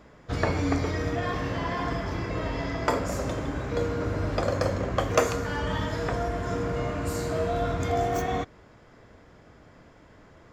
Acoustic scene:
restaurant